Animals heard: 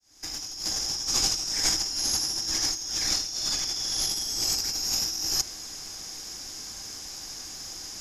Chestnut-winged Foliage-gleaner, Russet-backed Oropendola